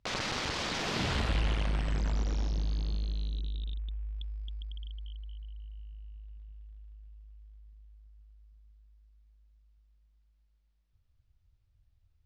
nord glitch 013
A noisy that breaks up into a big bass sound. Created with FM feedback using a Nord Modular synth.
glitch, fm, bass, fade, noise, loud, digital, nord